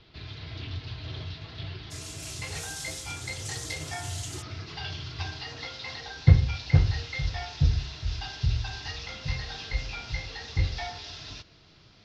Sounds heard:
footsteps, phone ringing, running water